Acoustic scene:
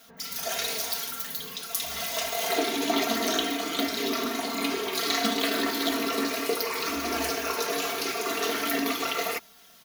restroom